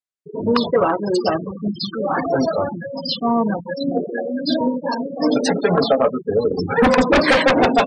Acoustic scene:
restaurant